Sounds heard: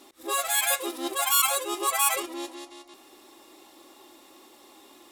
harmonica, musical instrument, music